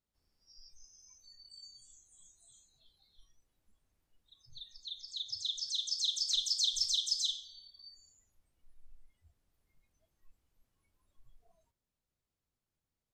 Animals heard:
Black-throated Green Warbler, Blackburnian Warbler, Ovenbird